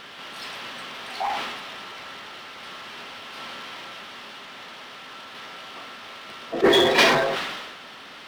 use the restroom
Using the restroom